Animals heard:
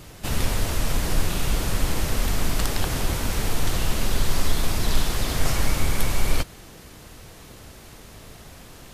Ovenbird, Pileated Woodpecker